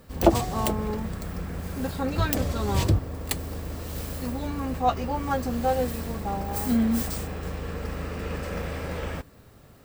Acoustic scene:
car